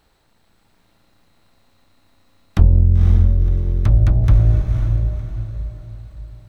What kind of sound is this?
HH140 Bass Groove
A Bass groove I used in a recent track; at 140BPM.
Acoustic, Groove, Bass, Snickerdoodle, Hop, Keys, Tight, Bottom, Hip, 140, BPM, Funk, Synth, End, Beat